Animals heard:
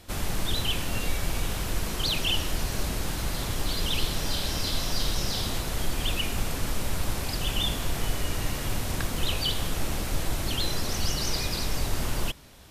Black-and-white Warbler, Chestnut-sided Warbler, Ovenbird, Red-eyed Vireo, Wood Thrush